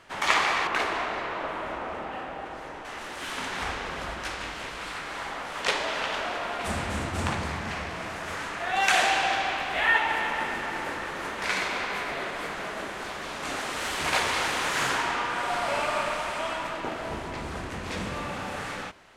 Hockey game behind goal wide 2
Empty hockey stadium where a few locals play a regular game.
skating, players, Ice, shouting, hockey, stick, cracking, man